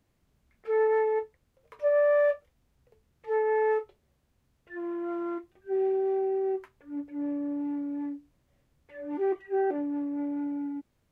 The good the bad & the ugly 02
This is take two of El Condor Pasa.
It may be slightly muffled as the recorder we used ( a Sony PCM-D50 ) had 'A Windcutter' on it, and that blocks the wind from affecting the recording, and also blocks some of the sound.
My Apologies, but enjoy!